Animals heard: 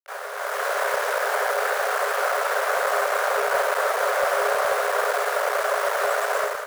Black-capped Chickadee